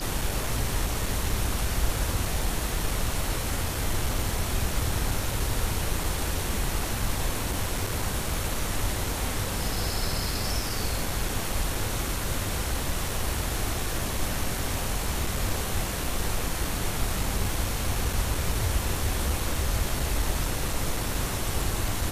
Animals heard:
Orange-crowned Warbler